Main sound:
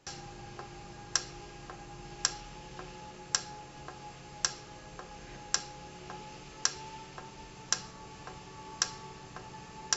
valve